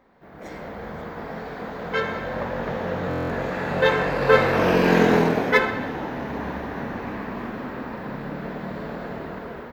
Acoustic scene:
residential area